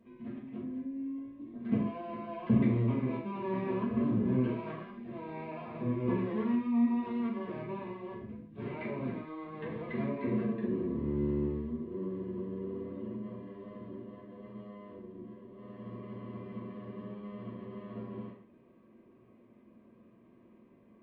solo study 2a
Recording of prepared guitar solo, pretty lo-fi.
prepared-guitar, lo-fi, guitar